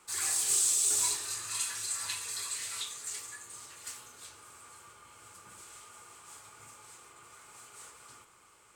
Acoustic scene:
restroom